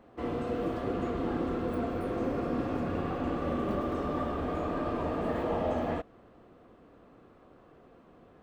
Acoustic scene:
subway